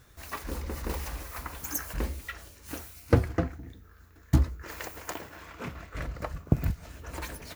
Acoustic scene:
kitchen